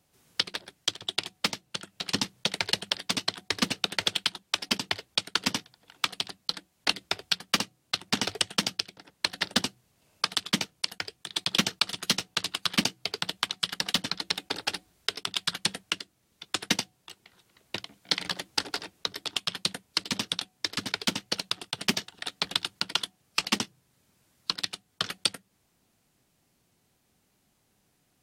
Typing on a Dell computer keyboard.
computer, dell, keyboard, keys, type, typing